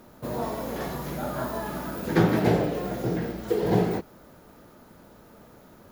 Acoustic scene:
cafe